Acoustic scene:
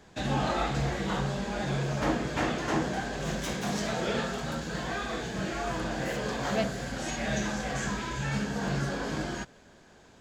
crowded indoor